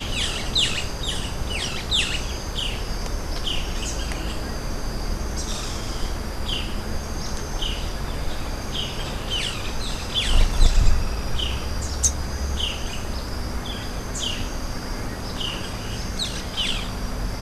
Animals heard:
Boat-billed Flycatcher